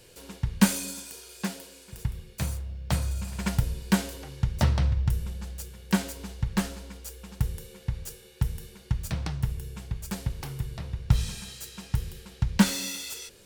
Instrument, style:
drum kit, jazz